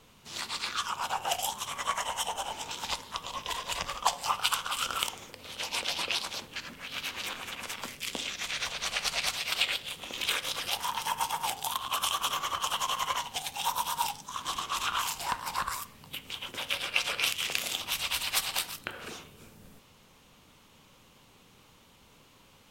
teeth brusing
brush, film, OWI